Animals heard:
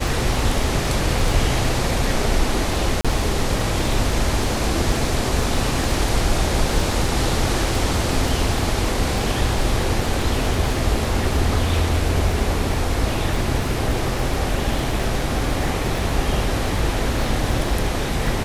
Red-eyed Vireo